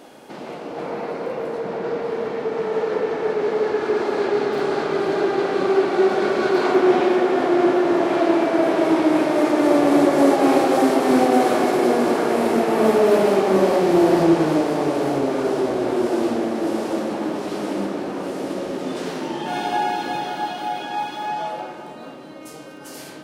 St. Petersburg Metro November 2016. Metro stopping and leaving the station. People talking. Recorded with a Zoom H1.
ambience, metro, people